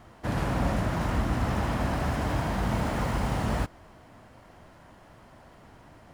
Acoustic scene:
street